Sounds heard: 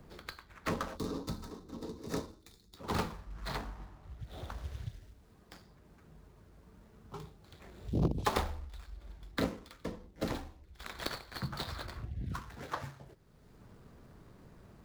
door open close, footsteps, keychain